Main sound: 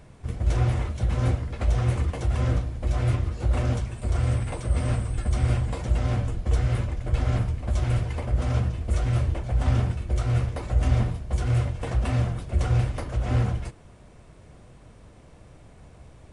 washing machine